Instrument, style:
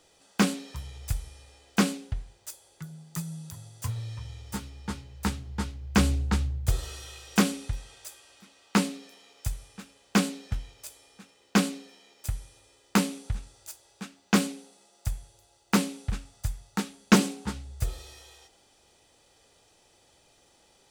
drum kit, rock